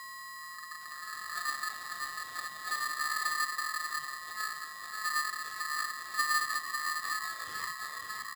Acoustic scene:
elevator